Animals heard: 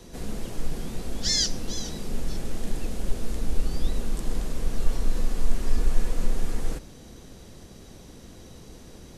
Hawaii Amakihi